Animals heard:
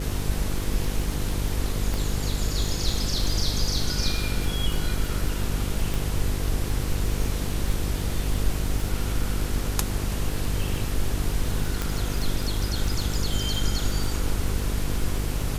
Black-capped Chickadee, Hermit Thrush, Ovenbird